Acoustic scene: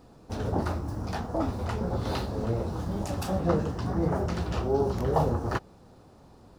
crowded indoor